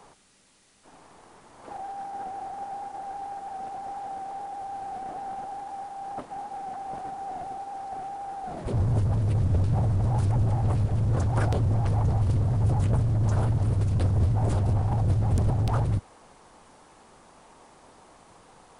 sample exwe 0081 tr
generated by char-rnn (original karpathy), random samples during all training phases for datasets drinksonus, exwe, arglaaa
char-rnn, generative, network, neural, recurrent